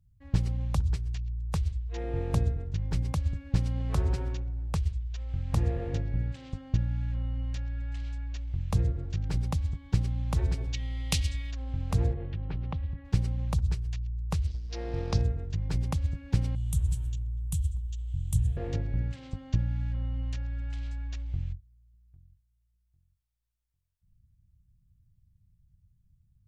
I composed this in Garage Band for a NYC theater productiion.